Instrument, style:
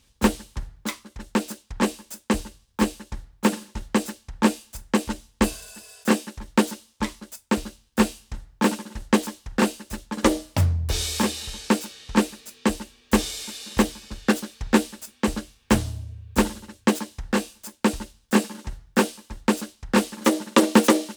drum kit, neworleans